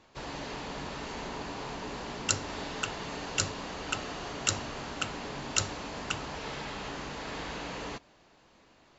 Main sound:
valve